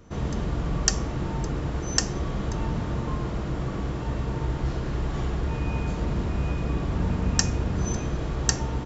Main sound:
valve